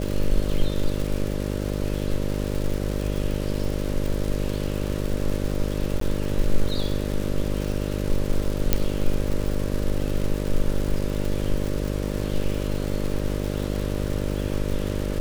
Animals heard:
Black-throated Green Warbler, Blue-headed Vireo, Red-eyed Vireo